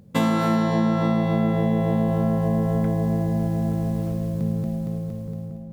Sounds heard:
strum, guitar, plucked string instrument, musical instrument, music